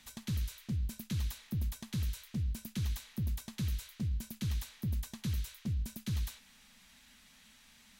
I decided to give you people a trance loop from one of my originals I'm currently making. Drums from a pack of percussion samples an online friend gave me, and put together and isolated in FL Studio 8.0.0